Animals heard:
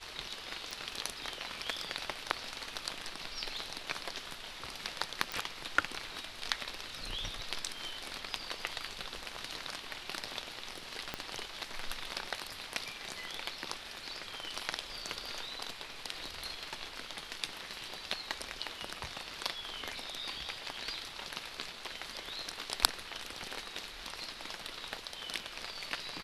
Apapane, Iiwi